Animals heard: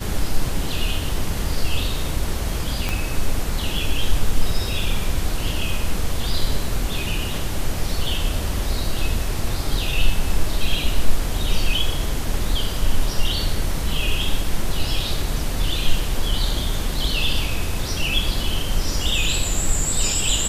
Black-and-white Warbler, Red-eyed Vireo